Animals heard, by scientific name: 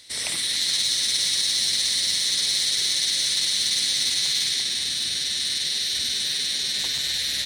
Psaltoda harrisii